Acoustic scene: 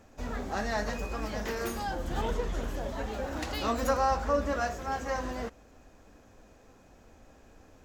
restaurant